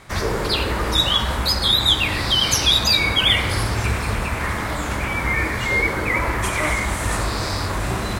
Old City Ambience, with common wood pigeon and blackbirds as well as several other birds. Some distant traffic and other human activity. Bells start ringing half-way through.
Recorded with a Marantz and two DPA 4061s on the ground with a couple of metres between them. Wide stereoimage!
field-recording, birds, background, ambiance, atmosphere, City, distant, atmos, nature, wide, soundscape, outdoor, DPA, wood, Old, stereo, 4061, background-sound, ambience, cars, atmo, common, Marantz, pigeon, ambient, wild